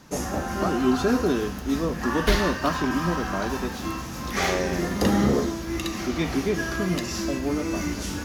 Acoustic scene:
restaurant